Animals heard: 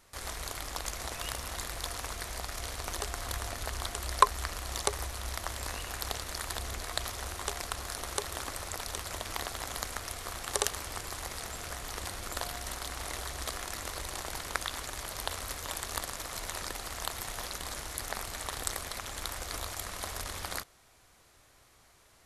Great Crested Flycatcher